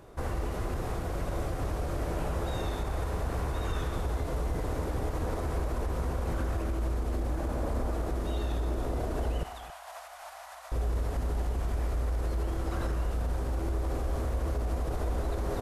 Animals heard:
American Robin, Blue Jay, Red-bellied Woodpecker